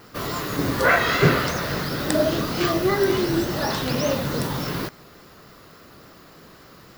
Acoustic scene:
park